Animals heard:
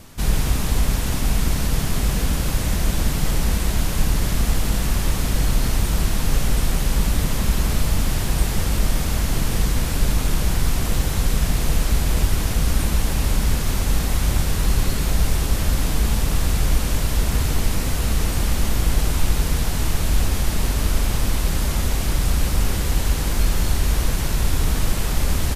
Black-throated Green Warbler